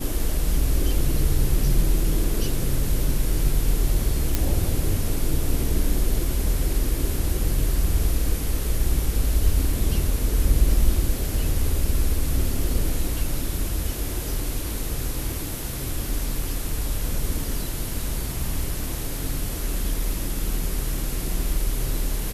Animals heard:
Hawaii Amakihi